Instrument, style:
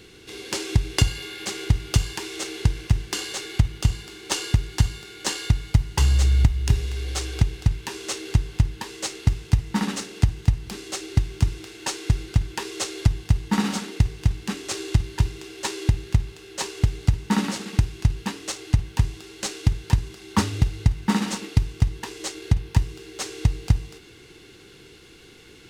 drum kit, latin